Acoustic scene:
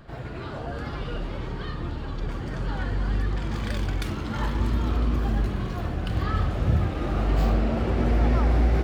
residential area